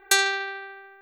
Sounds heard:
guitar, plucked string instrument, musical instrument, music